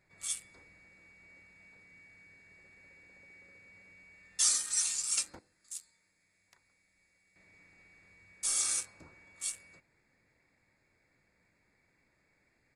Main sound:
power saw